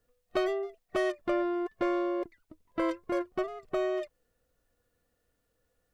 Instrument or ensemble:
acoustic guitar